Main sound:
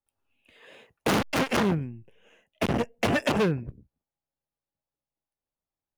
cough